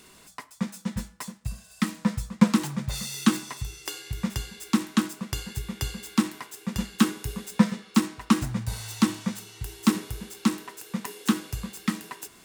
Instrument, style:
drum kit, latin